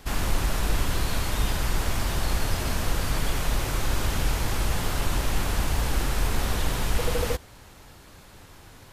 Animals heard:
Pileated Woodpecker, Winter Wren